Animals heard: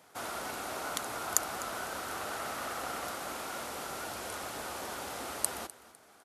Canada Goose, Downy Woodpecker